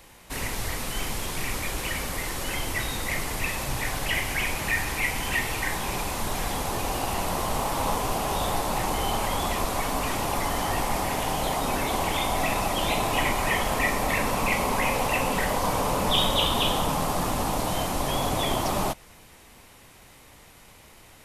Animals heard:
Yellow-whiskered Greenbul